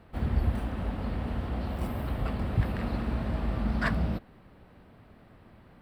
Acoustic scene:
residential area